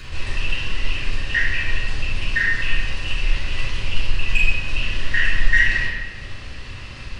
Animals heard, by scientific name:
Boana bischoffi, Sphaenorhynchus surdus